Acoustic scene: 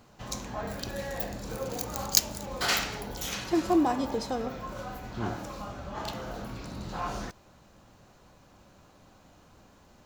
restaurant